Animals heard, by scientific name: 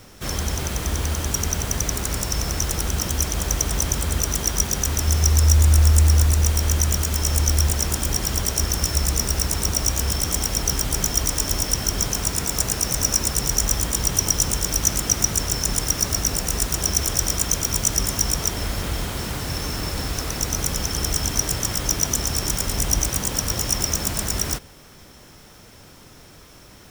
Gryllodes sigillatus